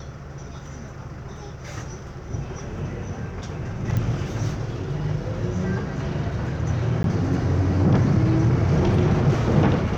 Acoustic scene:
bus